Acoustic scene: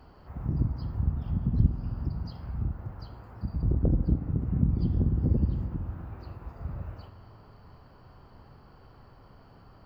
street